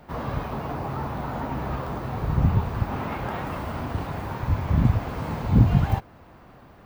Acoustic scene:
residential area